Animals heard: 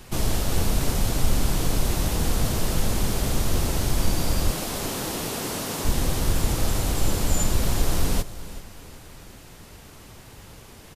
Black-throated Green Warbler, Golden-crowned Kinglet